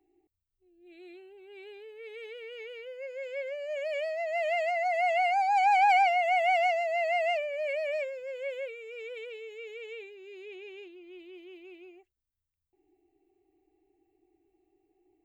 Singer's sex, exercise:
female, scales